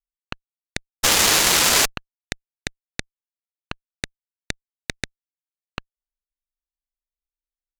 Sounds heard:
keyboard typing